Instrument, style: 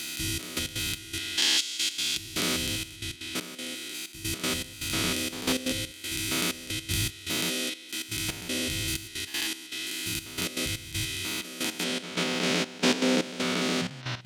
drum kit, rock